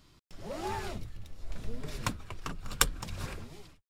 putting on seatbelt
seatbelt being put on
putting, seatbelt